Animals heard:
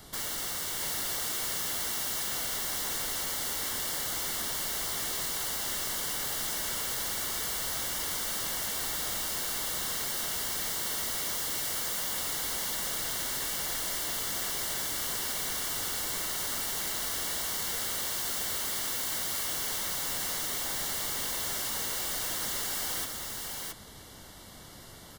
Ovenbird